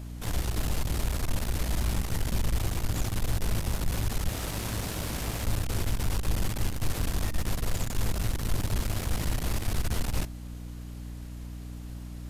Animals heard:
American Robin